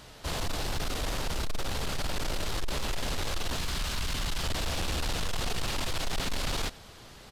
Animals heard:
Red-eyed Vireo